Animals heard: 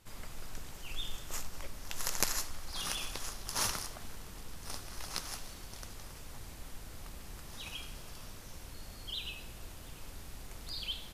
Black-throated Green Warbler, Red-eyed Vireo